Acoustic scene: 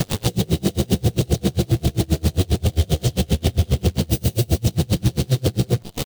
street